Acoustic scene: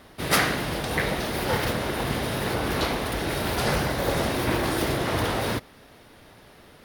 subway station